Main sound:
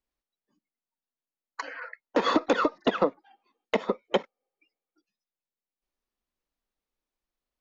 cough